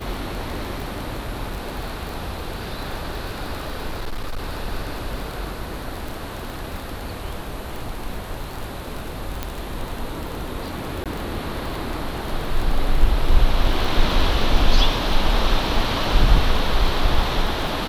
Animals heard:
Hawaii Amakihi, House Finch